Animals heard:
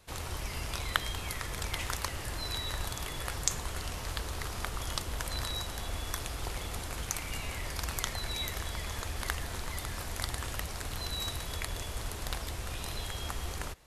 Black-capped Chickadee, Northern Cardinal, Wood Thrush